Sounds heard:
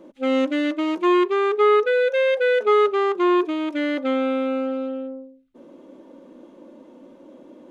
wind instrument and woodwind instrument, musical instrument, music